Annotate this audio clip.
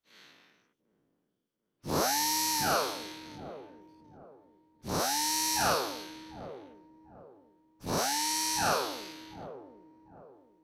Hempstead Ata Hemel st24le straight die grinder started four times.